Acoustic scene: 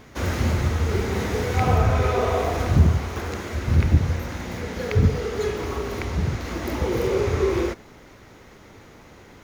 subway station